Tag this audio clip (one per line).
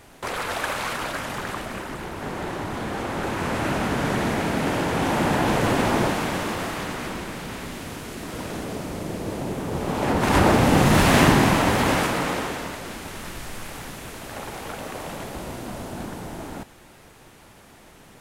h4n
beach
ambience
zoom
field-recording
portugal
waves